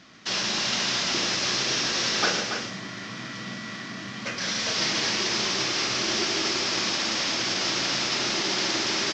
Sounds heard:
running water